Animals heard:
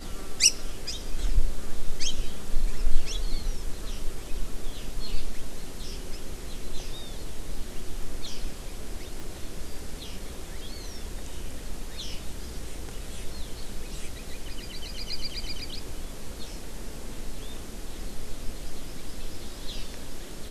Hawaii Amakihi